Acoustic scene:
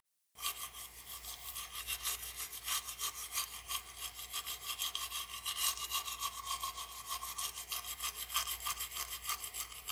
restroom